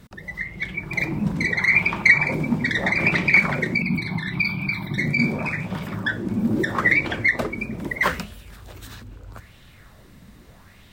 Squeaky mop bucket
wheels, Squeaky, plastic, bucket